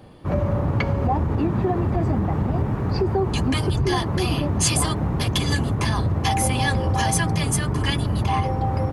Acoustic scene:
car